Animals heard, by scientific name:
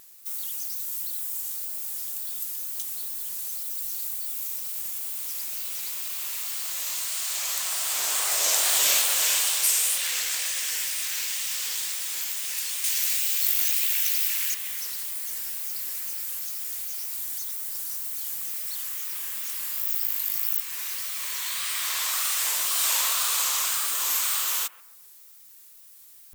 Metaplastes ornatus